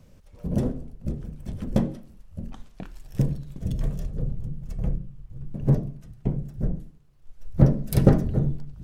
wheelbarrow push on bumpy ground no dirt just clean rattle- steady and more random
recorded with Sony PCM-D50, Tascam DAP1 DAT with AT835 stereo mic, or Zoom H2
bumpy, random, clean, push, wheelbarrow, just, dirt, rattle, steady, more, no, ground